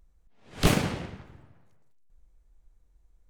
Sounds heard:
boom, explosion